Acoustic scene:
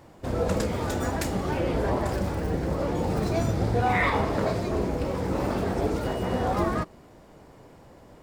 crowded indoor